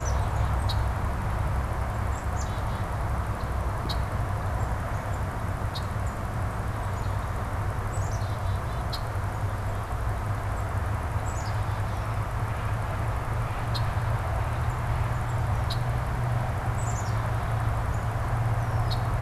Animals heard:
Black-capped Chickadee, Red-winged Blackbird, unidentified bird